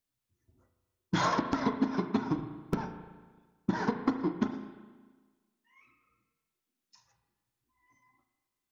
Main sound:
laughter